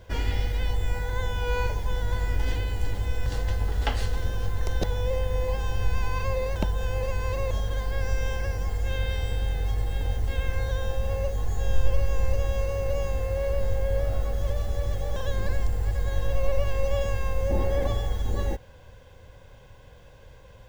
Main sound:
mosquito